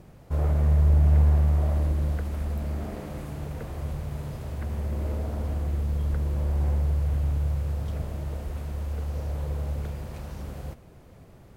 Sound of small airplane in the sky in South of France. Sound recorded with a ZOOM H4N Pro and a Rycote Mini Wind Screen.
Son d’un petit avion dans le ciel du sud de la France. Son enregistré avec un ZOOM H4N Pro et une bonnette Rycote Mini Wind Screen.
plane, flight, airplane, aviation, aircraft, sky, jet-engine, flying, jet, aeroplane